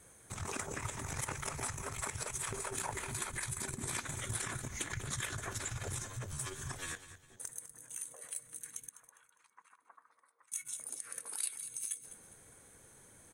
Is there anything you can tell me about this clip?
csound - convtest
Testing csound's cross-synthesis opcodes on some field recordings.
ORCH:
kr = 4410
ksmps = 10
nchnls = 2
zakinit 2, 2
instr 1
aconv1 cross2 a1, a3, 4096, 8, 99, 1
aconv2 cross2 a2, a4, 4096, 8, 99, 1
aconv1 diff aconv1
aconv2 diff aconv2
zaw aconv1, 1
zaw aconv2, 2
outs aconv1*(p4), aconv2*(p4)
endin
instr 2
a3 zar 1
a4 zar 2
aconv1 cross2 a1, a3, 4096, 8, 99, 1
aconv2 cross2 a2, a4, 4096, 8, 99, 1
aconv1 diff aconv1
aconv2 diff aconv2
outs aconv1, aconv2
endin
SCORE:
;GAUSSIAN WINDOW
f99 0 4096 20 6 1
i1 0 34 1
i1 34 34 0
i2 34 34
e
concrete, convolution, cross-sythesis, noise, spectral